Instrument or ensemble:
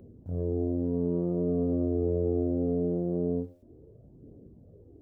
bass tuba